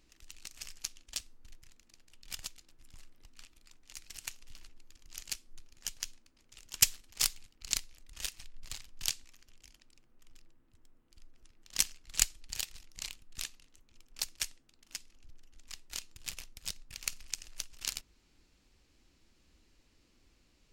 Me doing a quick solve of a 3x3x3 Cube